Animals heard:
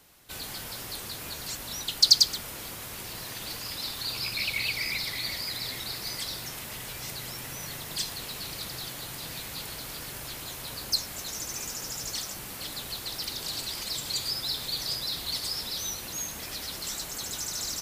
Brown-crowned Tchagra, Purple Grenadier, Red-faced Crombec